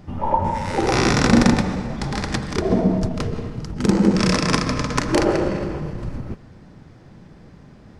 Added more stuff and pitched down ghost ship sound.
creepy, ghost, horror, ship